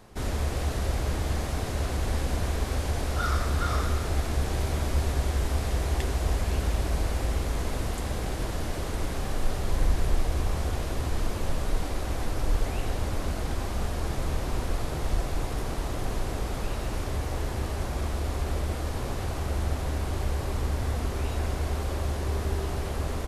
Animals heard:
American Crow, Great Crested Flycatcher